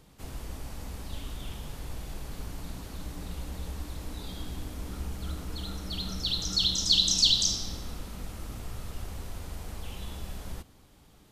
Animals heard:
American Crow, Blue-headed Vireo, Ovenbird